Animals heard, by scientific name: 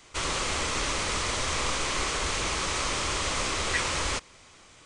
Boana bischoffi